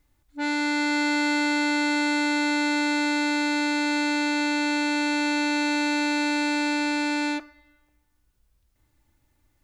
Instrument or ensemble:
accordion